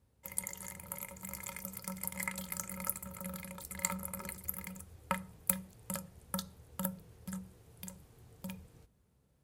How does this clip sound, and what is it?
baby birth showerdrain
Sounds from the hospital during the birth of a baby, shower drain recorded with DS-40.